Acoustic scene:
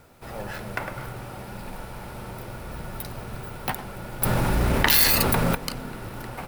restaurant